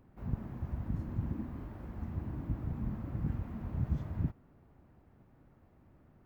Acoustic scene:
residential area